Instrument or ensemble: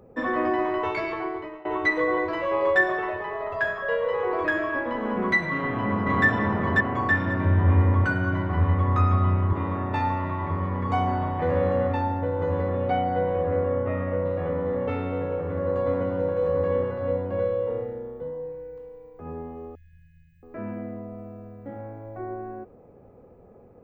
solo piano